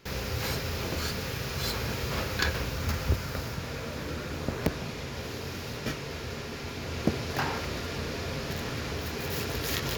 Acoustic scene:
kitchen